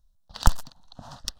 Contact mics handling noise 01
Some interesting handling noises on my contact mics.
contact-mic, handling, piezo